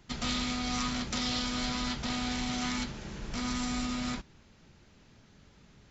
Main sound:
slide rail